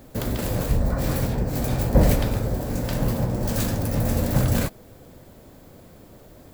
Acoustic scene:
elevator